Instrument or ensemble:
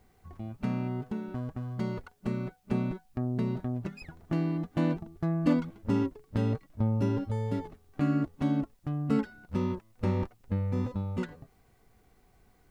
acoustic guitar